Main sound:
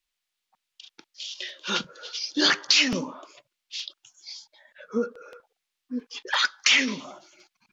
sneeze